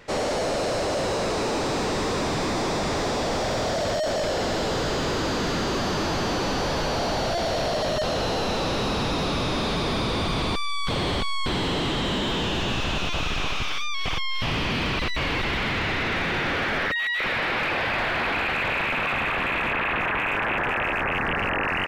a crazy chaotic screams, the sound is quite warm
made from 2 sine oscillator frequency modulating each other and some variable controls.
programmed in ChucK programming language.